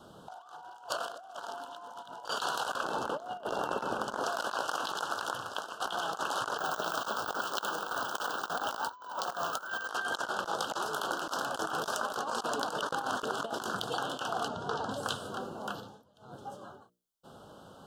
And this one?
Applause, enthusiastic, with cheering and some foot stamping 2
applause, Audience, cheering, enthusiastic, foot, people, stamping